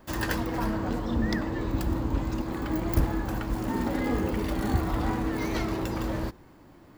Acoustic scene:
park